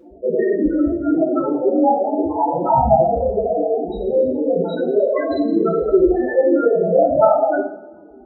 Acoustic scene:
subway station